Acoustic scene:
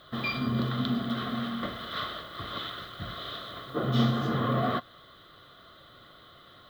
elevator